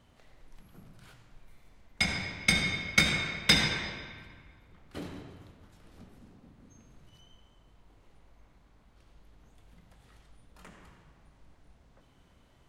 Foolin around with pieces of metal in a trainyard hall in Sweden.
clipping, hall, hit, metal, sweden, train